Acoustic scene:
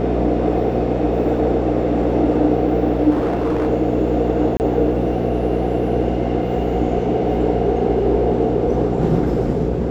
subway